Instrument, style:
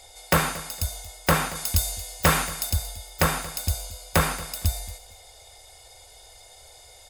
drum kit, rock